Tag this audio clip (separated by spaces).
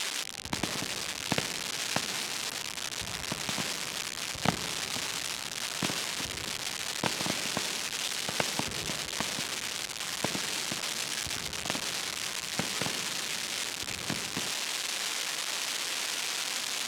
Montreal small fireworks